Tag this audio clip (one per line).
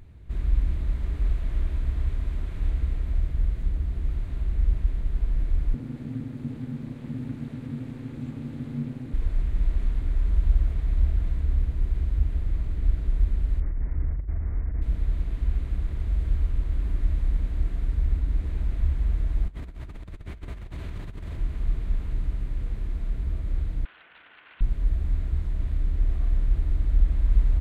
ferry
deck
field-recording
water
northsea
ship
binaural